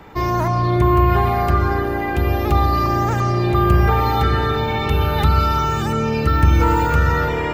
Loopable. Composed, mixed and mastered overnight. Good for adventure games etc.
For "derivatives" (in which we've used other people's sounds) find the links to check the original author's license.